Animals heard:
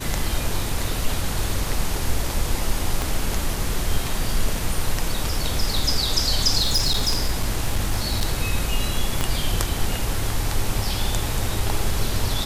Blue-headed Vireo, Hermit Thrush, Ovenbird